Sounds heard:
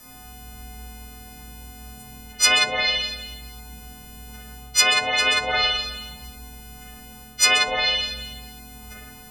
camera, mechanisms